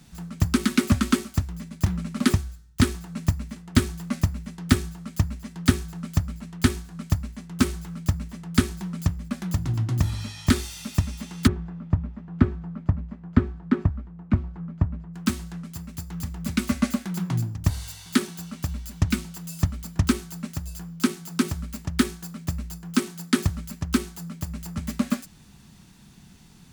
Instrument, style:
drum kit, rock